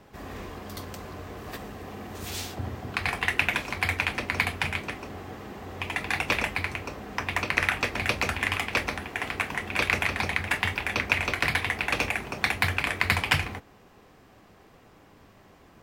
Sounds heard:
keyboard typing